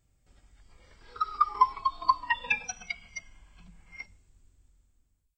ghostly tickles
Guitar strings plucked, edited and effected with Garageband.
haunted, tickles, creepy, ghost, weird, wind, horror, paranormal, surreal, airy, ASMR, air, wet, guitar, tickle, goosebumps, atmosphere, ambient, ethereal, phantom